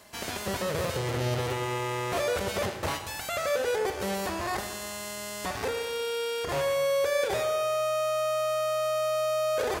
Emulation of a distorted electric guitar, in full glitch mode, generated in Zebra. Mercifully, it's only 56 seconds long.